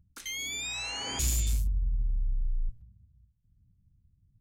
Electric Charge + Shot
Charges up for 1 second and then releases in a boom.
charge, gun, shoot, compilation, electric, charging, weapon, firing